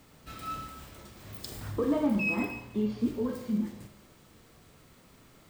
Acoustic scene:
elevator